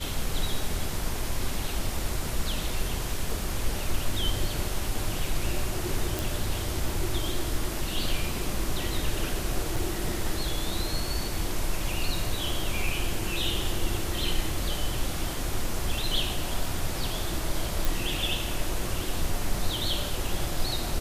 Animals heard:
Blue-headed Vireo, Eastern Wood pewee, Red-eyed Vireo, Scarlet Tanager